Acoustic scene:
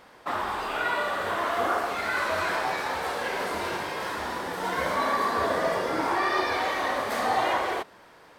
crowded indoor